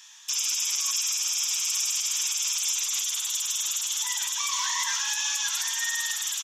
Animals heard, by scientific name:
Tettigettalna argentata